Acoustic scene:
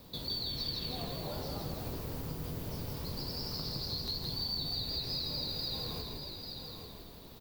park